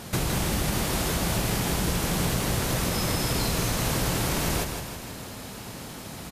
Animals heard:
Black-throated Green Warbler